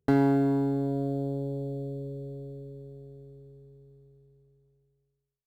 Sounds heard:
acoustic guitar, guitar, plucked string instrument, musical instrument, music